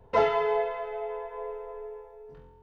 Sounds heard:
piano, keyboard (musical), musical instrument, music